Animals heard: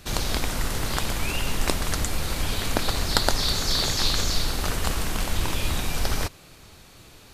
Black-throated Blue Warbler, Great Crested Flycatcher, Ovenbird, Red-eyed Vireo, Tufted Titmouse